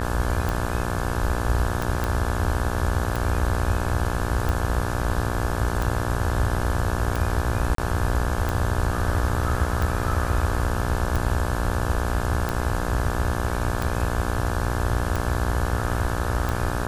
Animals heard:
American Crow